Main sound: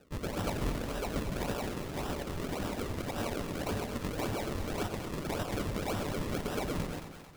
pump